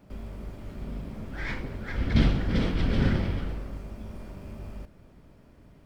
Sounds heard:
wind